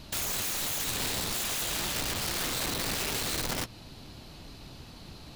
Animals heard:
Black-and-white Warbler, Ovenbird, Red-eyed Vireo, Winter Wren